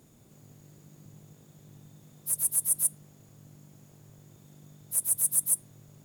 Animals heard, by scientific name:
Phyllomimus inversus